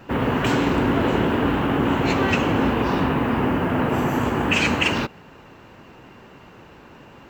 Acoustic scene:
residential area